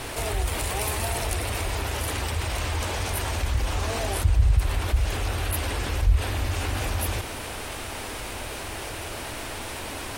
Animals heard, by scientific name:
Pholidoptera griseoaptera